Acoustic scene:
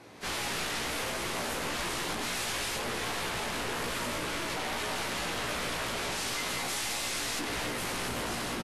subway station